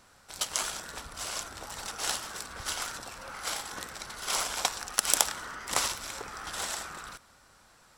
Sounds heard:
crow, bird, wild animals, animal